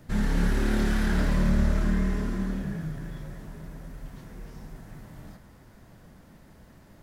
Room Ambience
Ambience, Bedroom, Indoors, Room